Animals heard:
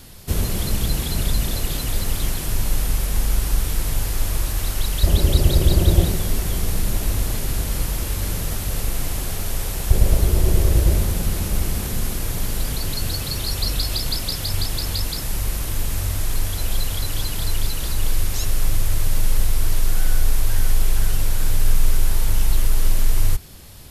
Hawaii Amakihi